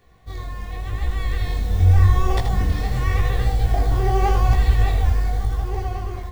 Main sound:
mosquito